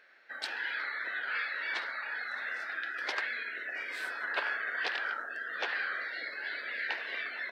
Seagulls circling overhead
I walk towards an area where hundreds of seagulls fly in a giant circle. The seagulls are directly overhead in the middle of the recording.